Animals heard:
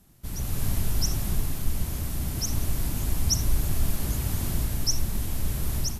White-crowned Sparrow